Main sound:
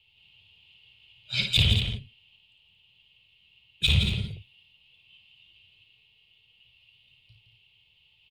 sneeze